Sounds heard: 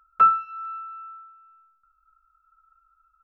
piano, keyboard (musical), musical instrument, music